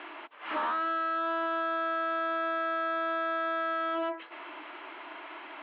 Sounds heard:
trumpet, brass instrument, musical instrument, music